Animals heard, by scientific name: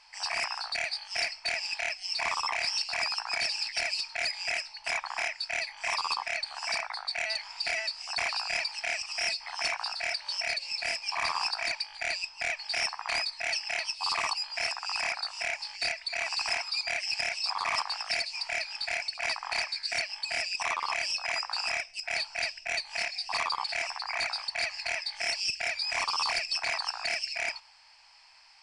Boana raniceps, Dendropsophus minutus, Dendropsophus nanus, Phyllomedusa sauvagii